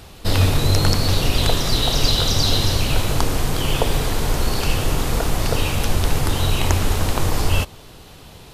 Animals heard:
Eastern Wood pewee, Ovenbird, Red-eyed Vireo